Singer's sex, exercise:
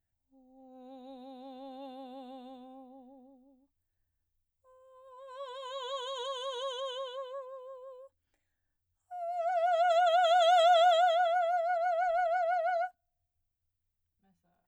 female, long tones